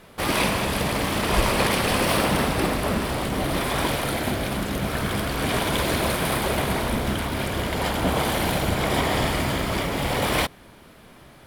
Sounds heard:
waves and surf, ocean, water